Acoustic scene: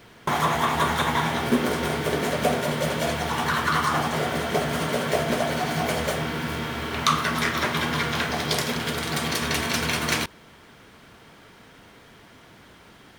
restroom